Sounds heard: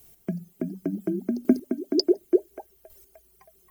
bathtub (filling or washing), domestic sounds and home sounds